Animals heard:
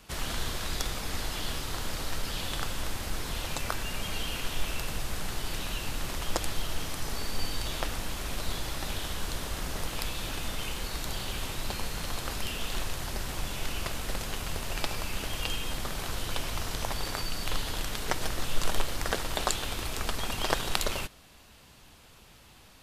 American Robin, Black-throated Green Warbler, Eastern Wood pewee, Red-eyed Vireo